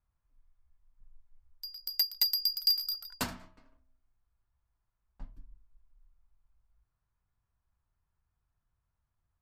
Bell, ringing, ring
Bell, ringing